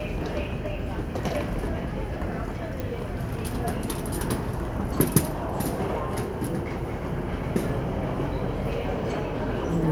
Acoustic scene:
subway station